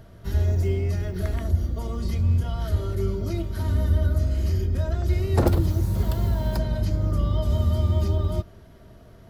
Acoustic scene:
car